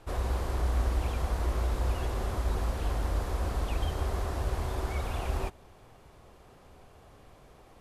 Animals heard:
Red-eyed Vireo